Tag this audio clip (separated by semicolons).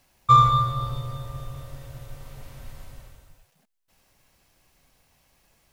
collection; michelsonne; piano; toy